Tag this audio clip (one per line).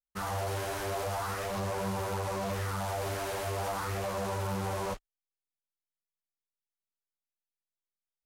distorted
hard
processed
reese